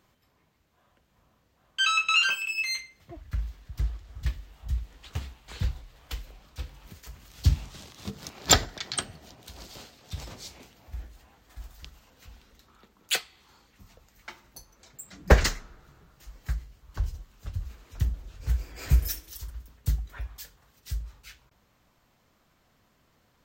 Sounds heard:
bell ringing, door open close, footsteps, keychain